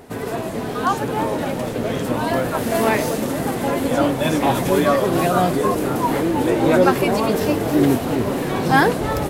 The ambiance of the famous Strasbourg christmas market, known as one of the oldest in the world (first edition took place in 1570) and the city's biggest touristic event, gathering thousands of people downtown for one month at the end of every year. I took my zoom h2n in different places, capturing a slightly different mood each time. expect lots of crowd sounds, background music, street atmosphere and... a lot of different languages (french, german, spanish, english.... All recordings made in MS stereo mode (120° setting).